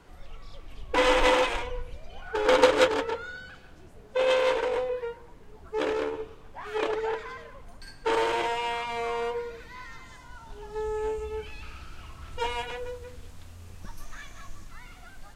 Metal creaking
This was recorded with an H6 Zoom recorder in Zita Park. I used an old sort of merry go round to make this as I thought it could be used for something old opening like a door.